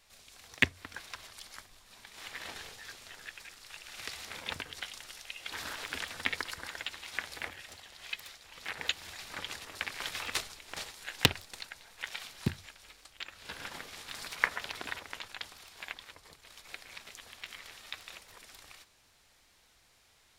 rocks rolling and leaf rustle
Foley SFX produced by my me and the other members of my foley class for the jungle car chase segment of the fourth Indiana Jones film.
leaf, rocks